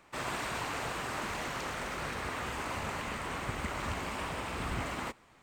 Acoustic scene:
park